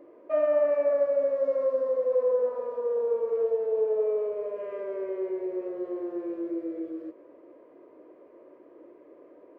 Air raid siren (Prague)
Shortened air raid siren test in Prague. Recorded with Zoom f8 + Sennheiser MKH416.